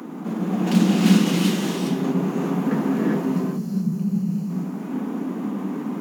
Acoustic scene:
bus